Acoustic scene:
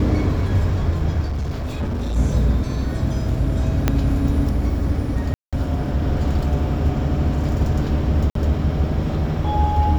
bus